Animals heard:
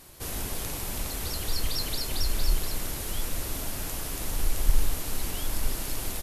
Hawaii Amakihi, House Finch